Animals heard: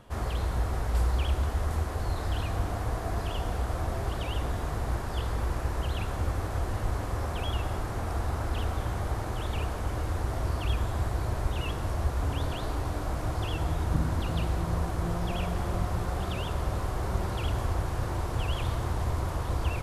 Red-eyed Vireo